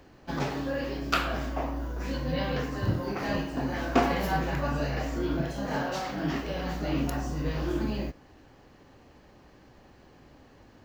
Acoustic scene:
crowded indoor